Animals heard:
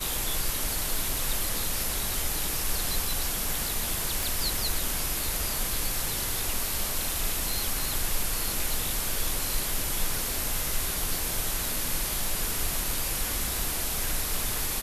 Eurasian Skylark